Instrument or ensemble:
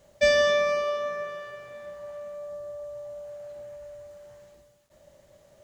harpsichord